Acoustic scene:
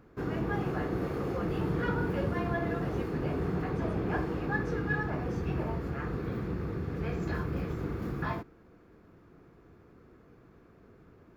subway